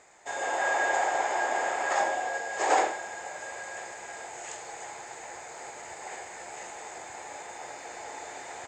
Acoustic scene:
subway